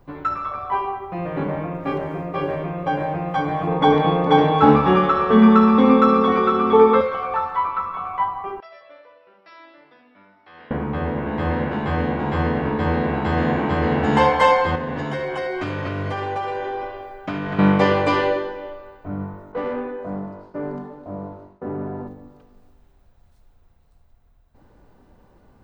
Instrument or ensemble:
solo piano